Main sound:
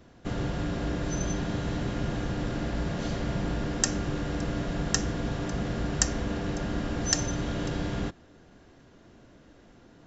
valve